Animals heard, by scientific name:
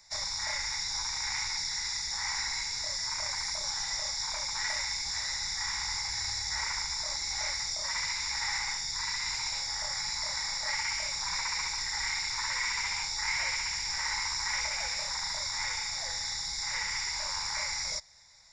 Boana albopunctata, Boana lundii, Physalaemus cuvieri